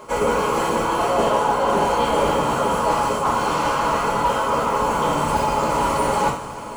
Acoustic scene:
subway station